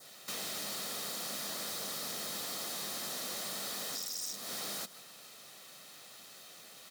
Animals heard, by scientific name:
Chorthippus brunneus